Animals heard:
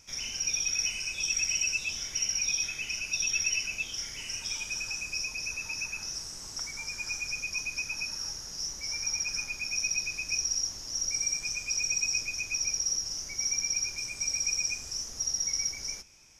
Black-faced Antthrush, Buff-breasted Wren, Thrush-like Wren